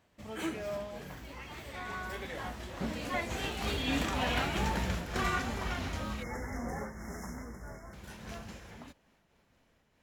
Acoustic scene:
crowded indoor